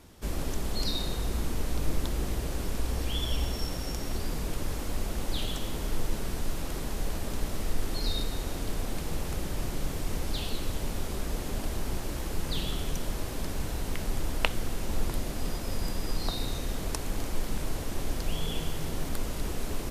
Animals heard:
Black-throated Green Warbler, Blue-headed Vireo